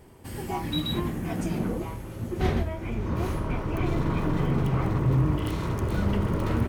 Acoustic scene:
bus